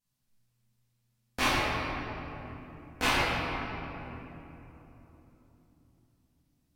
1983 Atlantex MPC analog Drum Machine clap sound